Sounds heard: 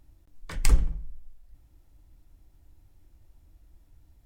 slam, door, domestic sounds and home sounds